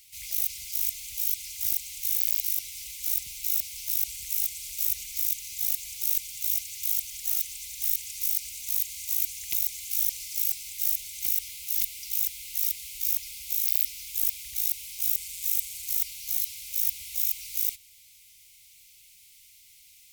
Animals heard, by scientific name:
Modestana ebneri